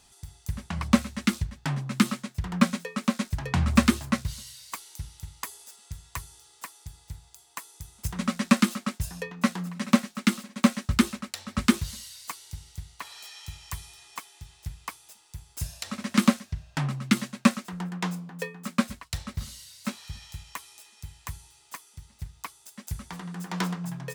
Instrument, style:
drum kit, latin